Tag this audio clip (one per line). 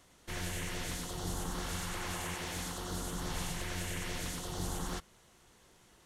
dragon
remix
voice